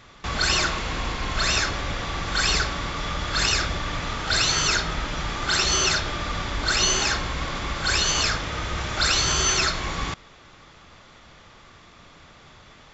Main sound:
slide rail